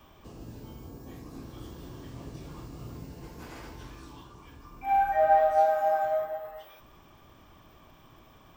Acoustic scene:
elevator